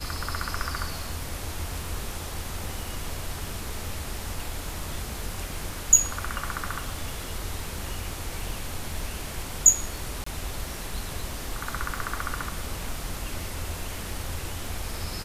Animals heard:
Northern Flicker, Orange-crowned Warbler, Pacific-slope Flycatcher